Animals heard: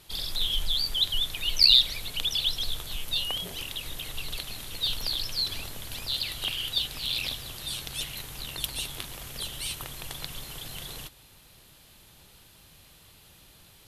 Eurasian Skylark, Hawaii Amakihi